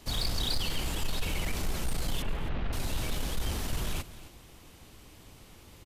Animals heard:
Mourning Warbler, Red-eyed Vireo